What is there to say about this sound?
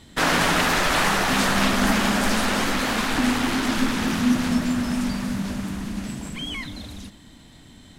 The Story of Universe - Chromones(Javi & Albin)
A soundscape conveys our interpretation of the origin of Universe. It mixes scientific, Vedic Hinduism and creative approaches. Starting from the very beginning (Big Bang and “OM” sound), passing through the universe expansion and focusing mostly on earth evolution, including molten rock and floods eras, as well as sounds from living creatures.